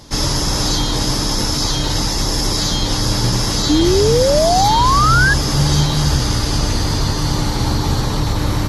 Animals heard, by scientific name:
Neotibicen pruinosus